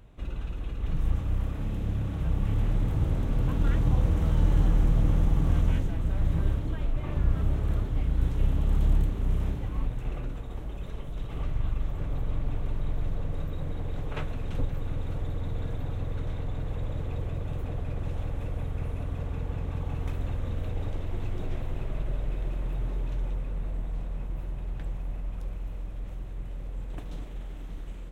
Boat 2022-05-03 19.36.33 In1
Short boat trip to cross the Aberdeen Typhoon Shelter(Aberdeen to Ap Lei Chau) in Hong Kong. Recorded with Sennheiser AMBEO Smart Headset.
field-recording, boat, Hong-Kong, Binaural